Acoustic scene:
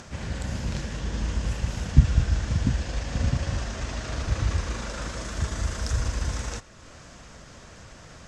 residential area